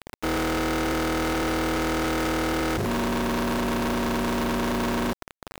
scientific apparatus-cart(03)
The sound is what I know of the tones and general electronic
sounds that scientific instruments make in laboratories.
Partly imagined, partly from documentaries.